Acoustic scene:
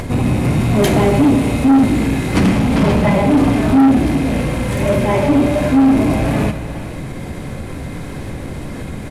subway station